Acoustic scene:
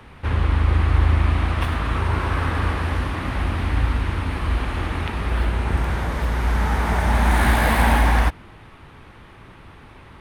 street